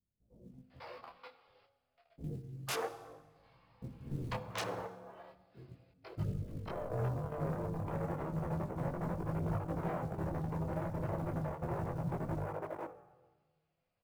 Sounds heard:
cutlery dishes, microwave